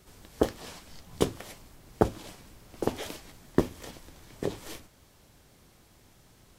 Walking on linoleum: dark shoes. Recorded with a ZOOM H2 in a basement of a house, normalized with Audacity.